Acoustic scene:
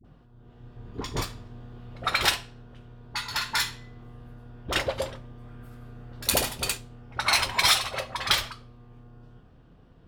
kitchen